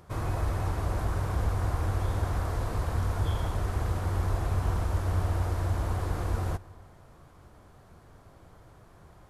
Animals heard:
unidentified bird